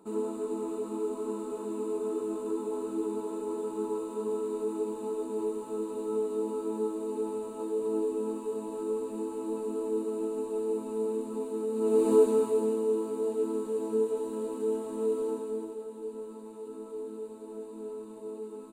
Drone Normal
A Paul Stretched Version of the choral drone.
These are recordings of a small female choir group I recorded for a college film back in 2012. I uploaded the cleanest takes I got, room noise is there but isn't terrible.
effects, Singing, Chorus, Vocal, PaulStretch